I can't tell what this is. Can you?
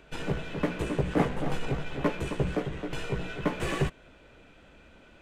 Delayed train-like lo-fi chemical drum loop